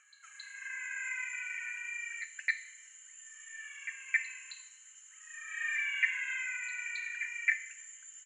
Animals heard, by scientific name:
Dendropsophus nanus, Leptodactylus labyrinthicus, Physalaemus albonotatus, Pithecopus azureus